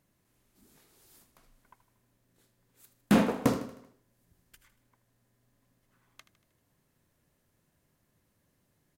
So i took a book and dropped it on the wooden floor